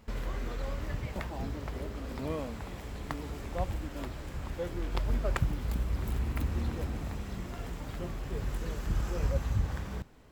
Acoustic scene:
street